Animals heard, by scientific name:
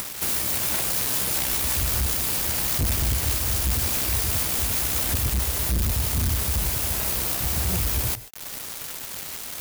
Gampsocleis glabra